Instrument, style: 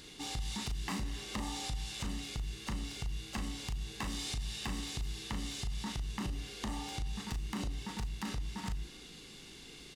drum kit, rock